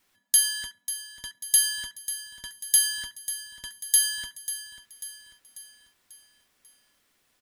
triangle-100-bpm-003
100-bpm, triangle